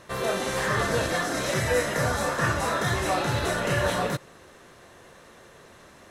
Local bar in sweden with some music and people talking,and after a while alittle soundcheck.